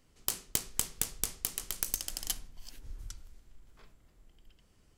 Marble rolling on a stone bathroom floor and inside a bathtub.